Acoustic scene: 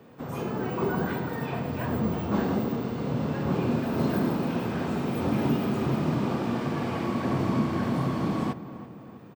subway station